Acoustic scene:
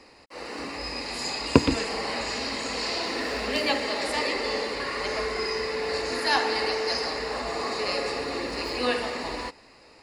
subway station